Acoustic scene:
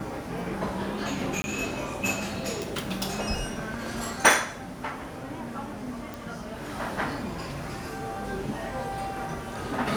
restaurant